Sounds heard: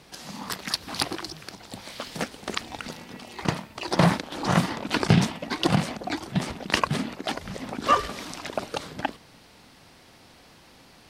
livestock and farm animals and working animals, animal